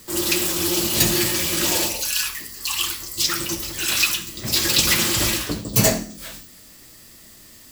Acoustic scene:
kitchen